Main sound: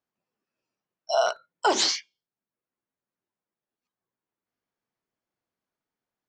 sneeze